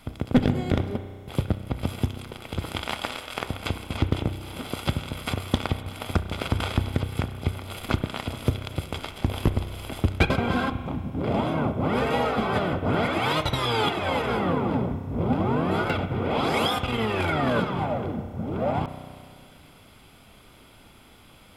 scratch "record player"